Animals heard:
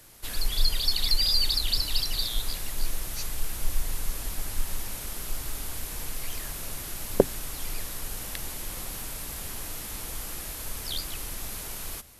Eurasian Skylark, Hawaii Amakihi